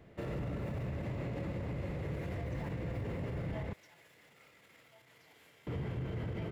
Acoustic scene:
subway